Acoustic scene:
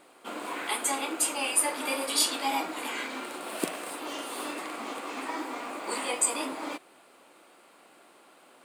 subway